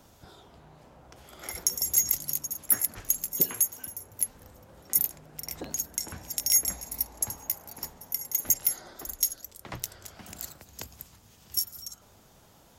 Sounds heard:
footsteps, keyboard typing, keychain